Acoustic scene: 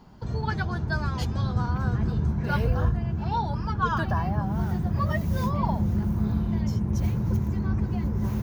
car